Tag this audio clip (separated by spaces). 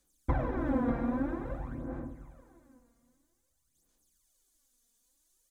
Dramatic Game Impact Machine Metal Reverb Video Video-Game